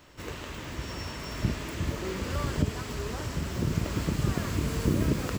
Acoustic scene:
street